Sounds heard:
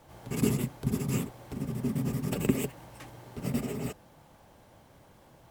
writing, domestic sounds and home sounds